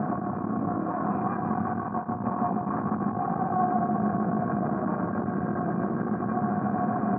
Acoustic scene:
subway